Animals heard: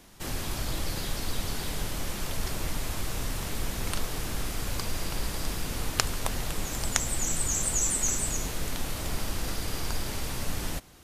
Black-and-white Warbler, Dark-eyed Junco, Ovenbird